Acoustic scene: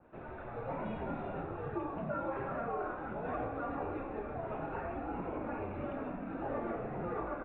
cafe